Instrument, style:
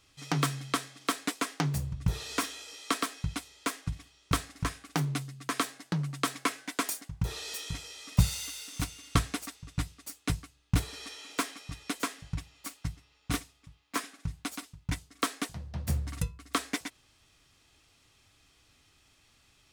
drum kit, neworleans